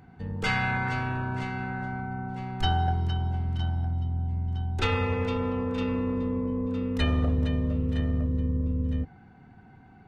Ableton guitar loop2